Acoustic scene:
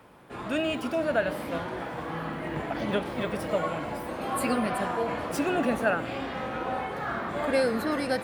crowded indoor